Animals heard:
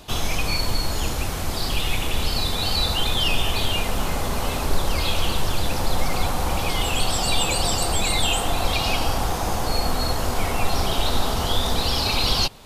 Black-and-white Warbler, Black-throated Green Warbler, Ovenbird, Red-eyed Vireo, Rose-breasted Grosbeak, Veery